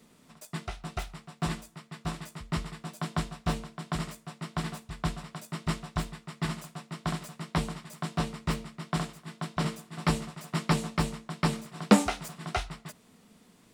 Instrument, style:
drum kit, latin